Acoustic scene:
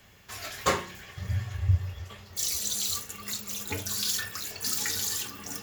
restroom